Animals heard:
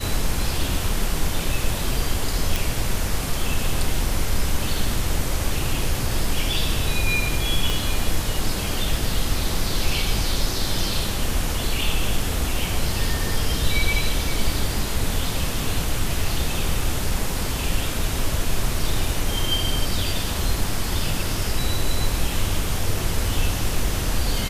Black-throated Green Warbler, Hermit Thrush, Ovenbird, Red-eyed Vireo